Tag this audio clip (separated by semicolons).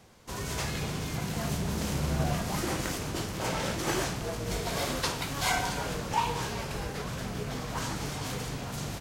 Bangkok; market; motorcycles; field-recording; Thailand; morning; activity